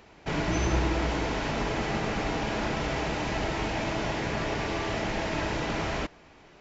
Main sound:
fan